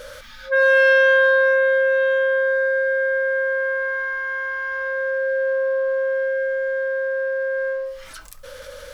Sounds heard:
wind instrument and woodwind instrument, musical instrument, music